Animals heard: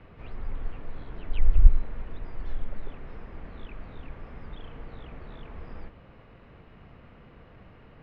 Eurasian Skylark, Hawaii Amakihi